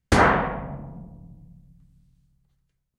Plat mŽtallique gong f 2